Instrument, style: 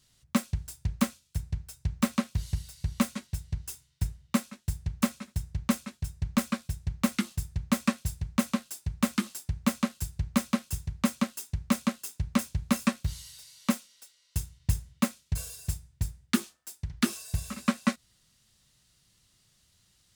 drum kit, rock